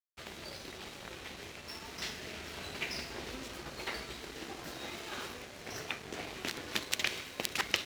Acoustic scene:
subway station